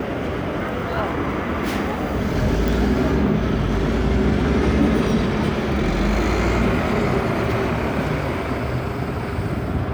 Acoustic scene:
street